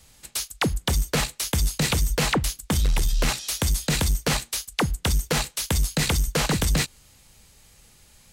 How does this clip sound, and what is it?
big beat, dance, funk, breaks